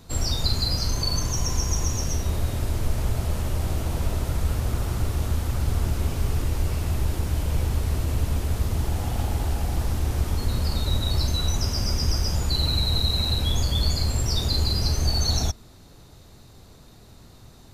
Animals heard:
Eastern Wood pewee, Hairy Woodpecker, Winter Wren